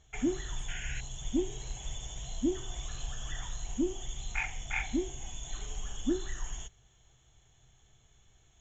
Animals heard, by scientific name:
Leptodactylus labyrinthicus, Scinax fuscovarius